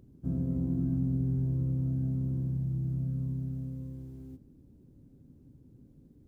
Some good long cinematic pads. Chorus, reverb, blur, multiband compression, a tiny bit of flange, and some bass boost to finish it off.
ambient, dramatic, epic, instrumental, light, melody, pad